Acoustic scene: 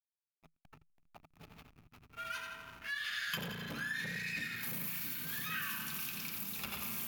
kitchen